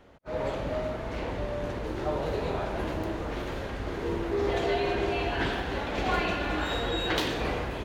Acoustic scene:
subway station